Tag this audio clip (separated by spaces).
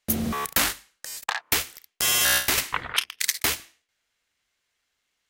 Abstract Loops Percussion